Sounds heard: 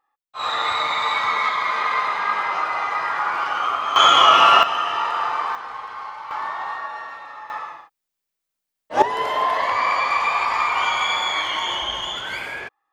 crowd, cheering, human group actions